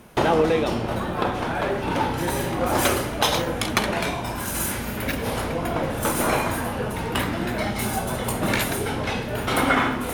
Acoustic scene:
crowded indoor